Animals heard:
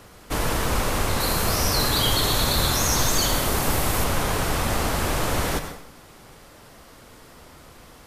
Fox Sparrow